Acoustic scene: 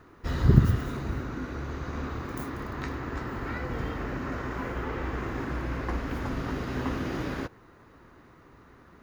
residential area